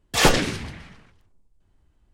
One of 10 layered gunshots in this pack.